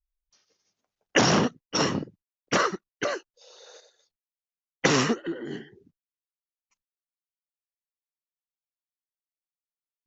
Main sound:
cough